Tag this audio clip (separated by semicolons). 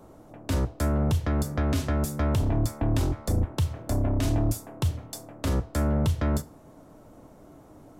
Ableton-Bass; Bass-Loop; Beat; Fender-PBass; Funk-Bass; Groove; Jazz-Bass; Logic-Loop; Loop-Bass; Synth-Bass